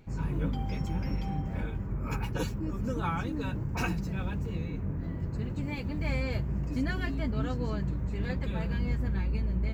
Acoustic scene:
car